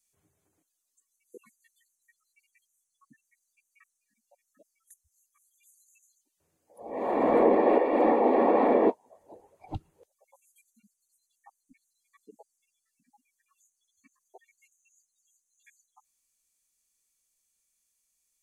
A recording of a Livingstone keyboard using a really bad voice recorder on a Samsung camera, and further painstakingly converted to stereo and filtered in Audacity. From a few years ago.